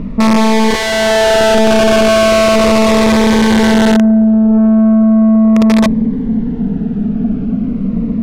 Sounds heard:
bass guitar, guitar, plucked string instrument, musical instrument, music